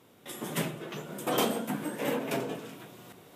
elevator opening
Dover Impulse traction elevator
Recorded in 2012 with an iPhone 4S
opening, open, doors, door, elevator